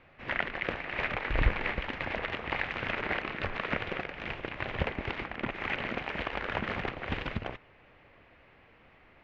rustle.paper 1
recordings of various rustling sounds with a stereo Audio Technica 853A